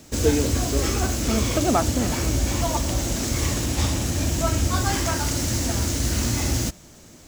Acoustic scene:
crowded indoor